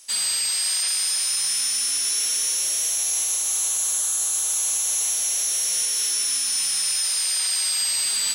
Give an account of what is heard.
A Casio CZ-101, abused to produce interesting sounding sounds and noises